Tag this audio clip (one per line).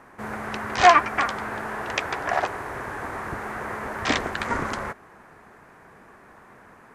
field-recording
hydrophone